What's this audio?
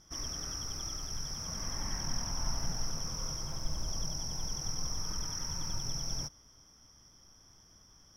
Fraser Range Salt Lake Eve
Recorded at a roadside camp at on a salt lake in the Fraser Range, Dundas Nature Reserve. Unfortunately it was very difficult to get a nice recording clear off human noise. In the end i just had to die to the fact that i was recording near the Highway.
atmos, australia, australian, crickets, eve, evening, field-recording, insects, nature, night